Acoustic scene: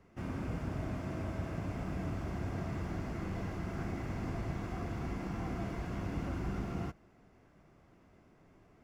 subway